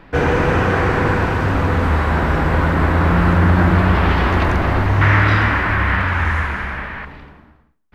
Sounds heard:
train, rail transport, vehicle